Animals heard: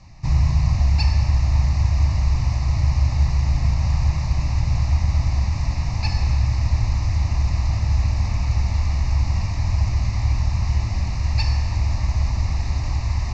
Cooper's Hawk